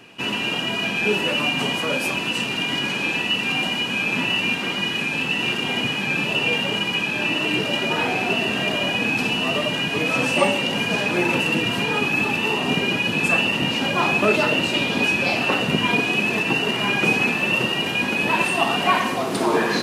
London Underground Tube Station Alarm
london, station, metro, square, field-recording, leicester, alarm, tube, underground